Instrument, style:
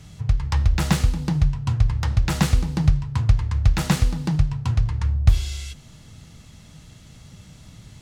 drum kit, rock